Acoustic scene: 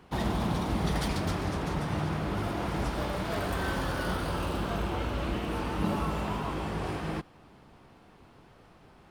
street